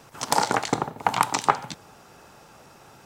dice18shuffle
Dice sounds I made for my new game.
die, dice, stones, shuffle, roll, rolling